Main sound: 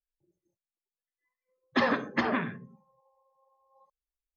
cough